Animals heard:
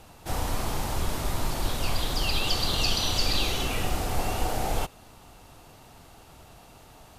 Black-throated Green Warbler, Ovenbird, Red-breasted Nuthatch, Scarlet Tanager